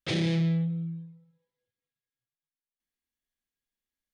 Dist Chr Emin rock up pm
A (5th) string 7th fret, D (4th) string 5th fret. Up strum. Palm muted.